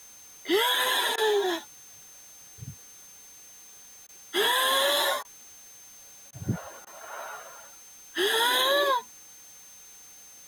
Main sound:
sigh